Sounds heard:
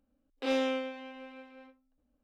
bowed string instrument, musical instrument, music